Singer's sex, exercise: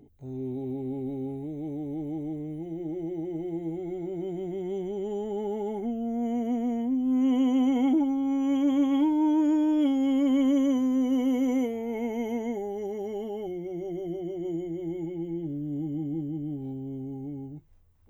male, scales